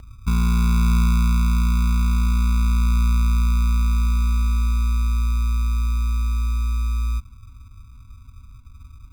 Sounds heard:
bass guitar, guitar, plucked string instrument, musical instrument, music